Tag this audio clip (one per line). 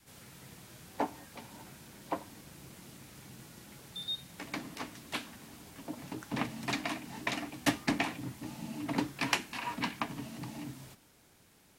beeps
machine
electrical
mechanical
printer
electronic
click